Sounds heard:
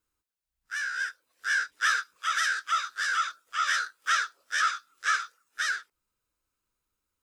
bird vocalization and bird call and bird song, bird, wild animals, animal